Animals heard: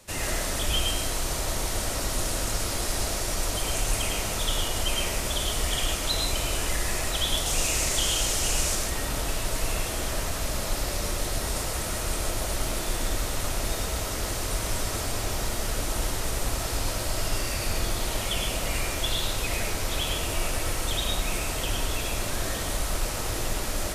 Black-headed Grosbeak